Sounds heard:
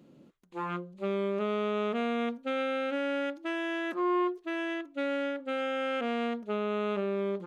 wind instrument and woodwind instrument, musical instrument, music